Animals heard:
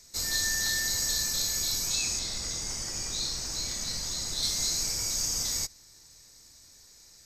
Cinereous Tinamou, Hauxwell's Thrush